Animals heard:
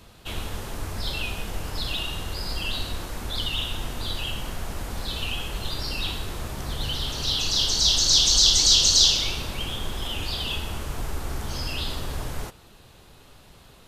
Ovenbird, Red-eyed Vireo, Scarlet Tanager